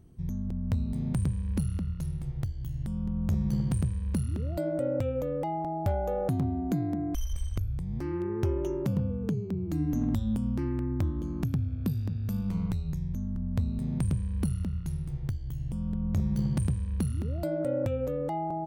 Kicker, Triple Oscillator and Vibed with automation in LMMS
aaunchhu, long-loop, LMMS